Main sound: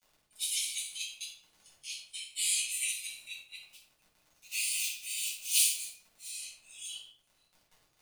laughter